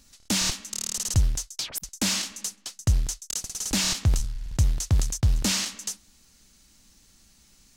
dubstep drumloop crunch glitch 140BPM
A dubstep drumloop created in FL Studio.
I hope you enjoy!